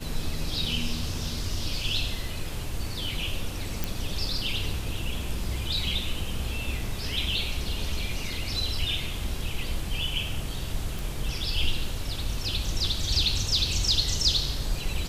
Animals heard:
Ovenbird, Red-eyed Vireo, Rose-breasted Grosbeak